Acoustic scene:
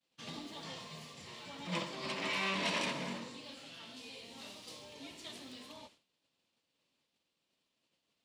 crowded indoor